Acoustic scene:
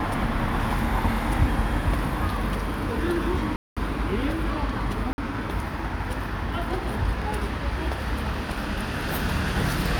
residential area